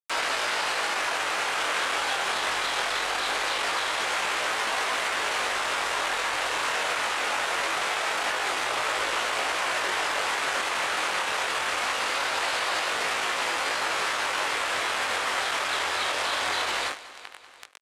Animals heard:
Ovenbird, Pine Warbler